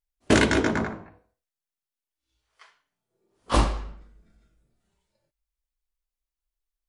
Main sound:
violin